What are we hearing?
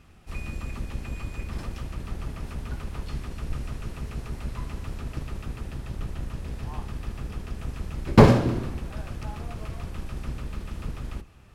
Construction workers outside the TBM [ Tunnel boring machine ] carring stones to a dumper truck.
No windshield used because I was protected by a ledge.